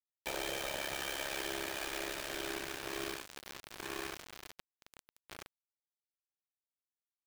This Hit was recorded by myself with my mobilephone in New York.
Sample, LiveDrums, MobileRecord, Hit, Pre-Mastered